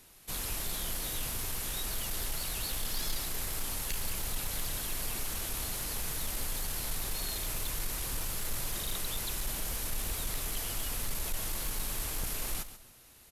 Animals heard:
Eurasian Skylark, Hawaii Amakihi